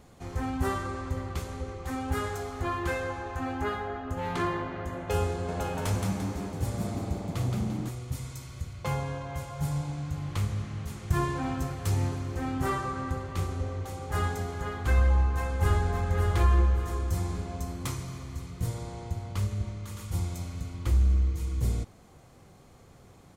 jazz music loop
an 80 BPM Jazz loop made with the Kontakt default library.
jazz, music, loops, game